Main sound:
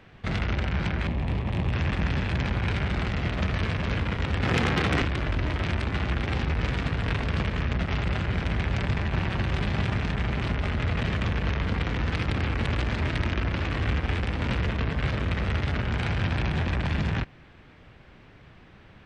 airplane